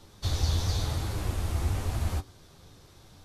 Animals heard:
Ovenbird